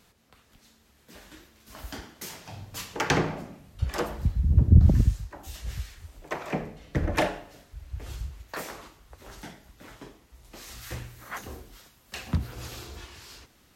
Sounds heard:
door open close, footsteps